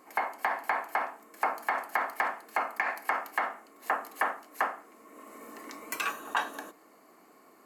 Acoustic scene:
kitchen